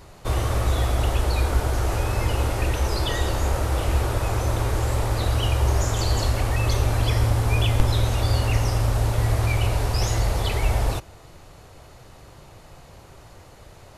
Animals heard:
Gray Catbird